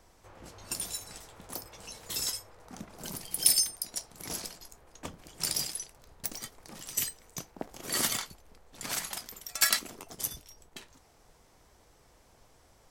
recording of someone walking over the floor of a shed covered with thousands old car parts, nuts, bolts etc.
recorded at kyrkö mosse car graveyard, in the forest near ryd, sweden
metal, car, step, field-recording, parts, walk, metallic